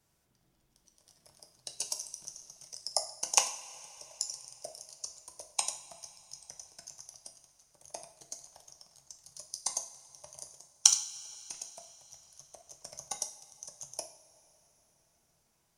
013 - Laptop Keyboard.L
Sound of a laptop keyboard while typing.